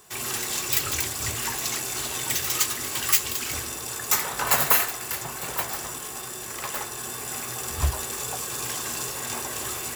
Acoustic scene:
kitchen